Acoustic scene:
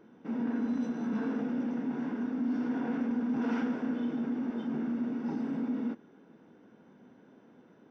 subway